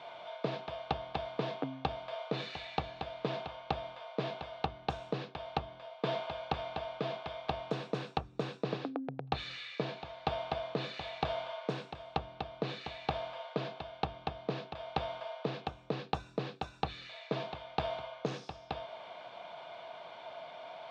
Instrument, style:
drum kit, rock